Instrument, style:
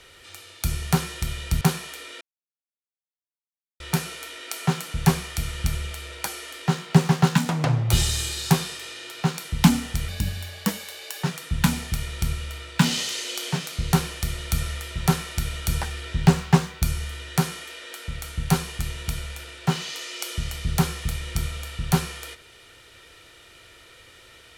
drum kit, rock